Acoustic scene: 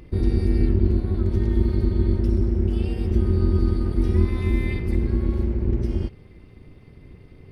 car